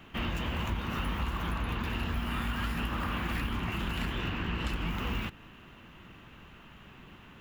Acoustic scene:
park